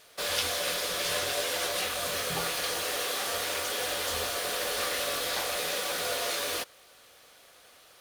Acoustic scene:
restroom